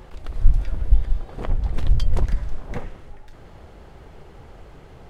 Opening umbrella (bar)
Opening of a big umbrella outside the bar. Also we can hear the wind moving the umbrella.